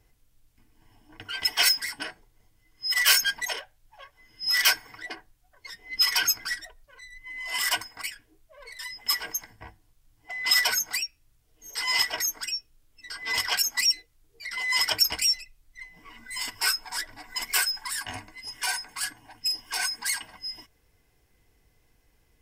I recorded these sounds made with a toy meat grinder to simulate a windmill sound in an experimental film I worked on called Thin Ice.Here are some variations of speed and rhythms with a meat grinder.